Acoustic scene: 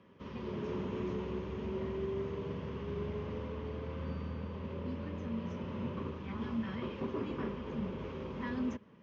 bus